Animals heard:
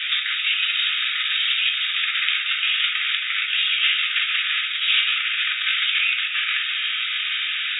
Blackburnian Warbler, Ovenbird, Red-eyed Vireo